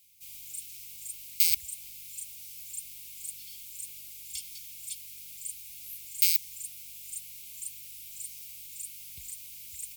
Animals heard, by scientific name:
Poecilimon thessalicus